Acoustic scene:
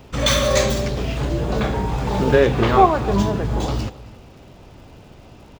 restaurant